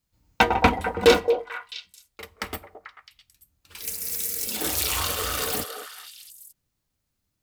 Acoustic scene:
kitchen